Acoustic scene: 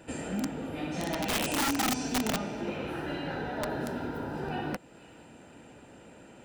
subway station